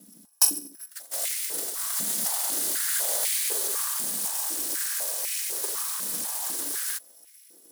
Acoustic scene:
kitchen